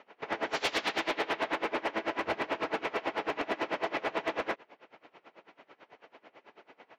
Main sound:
fan